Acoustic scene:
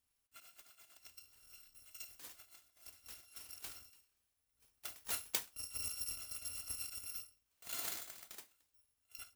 restroom